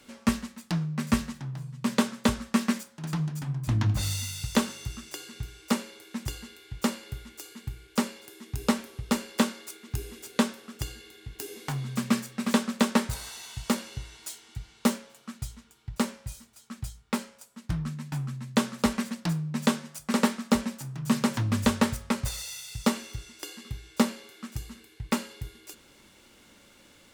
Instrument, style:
drum kit, rock